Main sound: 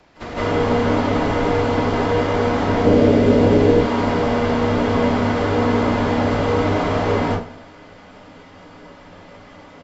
fan